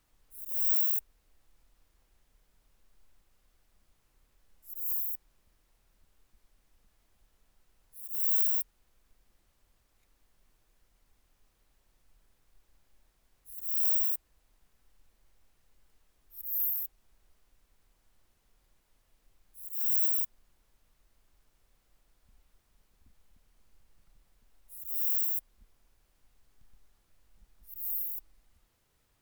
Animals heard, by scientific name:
Eupholidoptera forcipata